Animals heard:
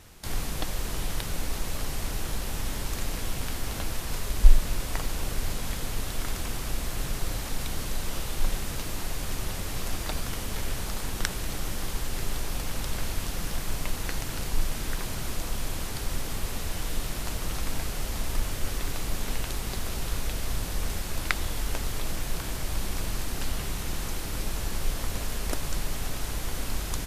Black-throated Green Warbler